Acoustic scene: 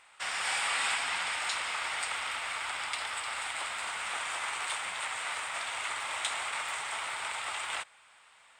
street